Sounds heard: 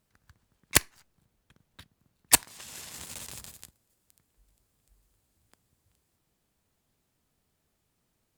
fire